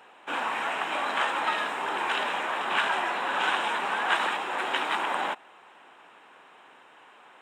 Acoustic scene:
park